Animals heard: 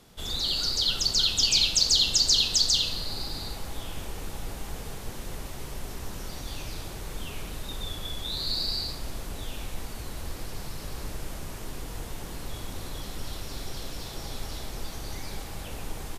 Black-throated Blue Warbler, Chestnut-sided Warbler, Ovenbird, Pine Warbler, Veery